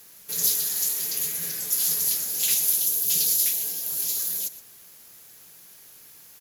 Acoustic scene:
restroom